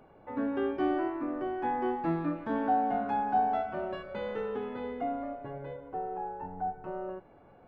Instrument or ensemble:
solo piano